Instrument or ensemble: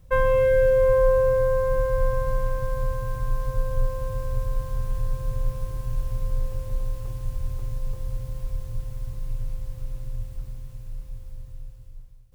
grand piano